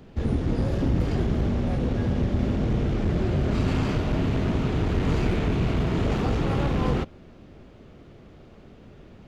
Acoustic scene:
subway